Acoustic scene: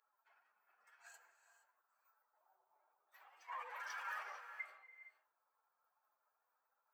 elevator